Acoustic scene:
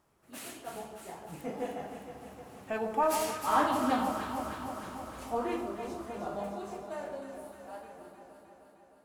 crowded indoor